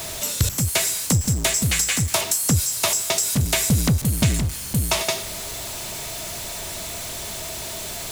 breaked loop !
made with a Roland MC-303 (this is not a factory pattern!)